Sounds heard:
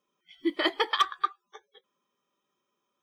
laughter, human voice